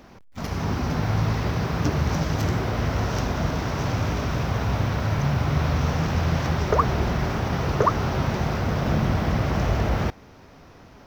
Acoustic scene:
residential area